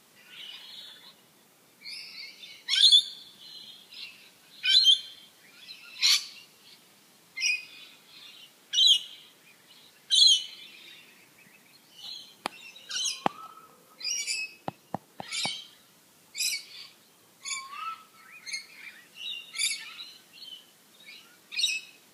A sound of bird tweets and chirps.